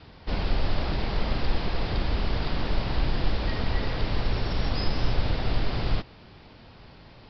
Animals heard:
Black-throated Green Warbler, Blue Jay